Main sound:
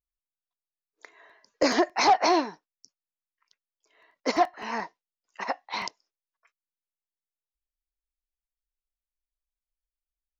throat clearing